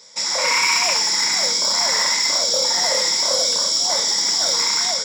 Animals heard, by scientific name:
Boana albopunctata, Boana lundii, Dendropsophus cruzi, Physalaemus cuvieri